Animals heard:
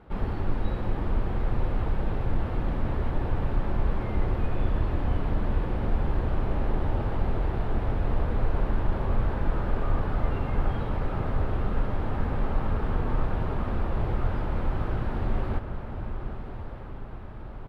Hermit Thrush